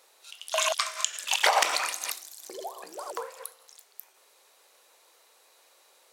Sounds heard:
splash and splatter, liquid